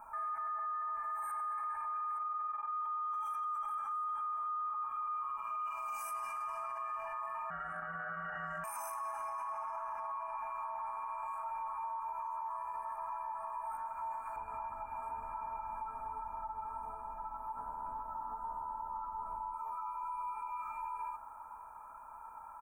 A heavenly (kinda) drone sound, using offthesky's windchime sound stretched out with its pitch lowered, layered with a light chorus in the background.
ambient, chant, drone, heavenly, holy